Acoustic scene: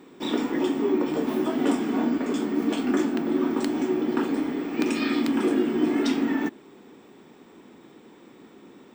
park